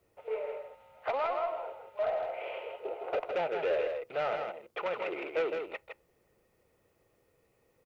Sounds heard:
telephone, alarm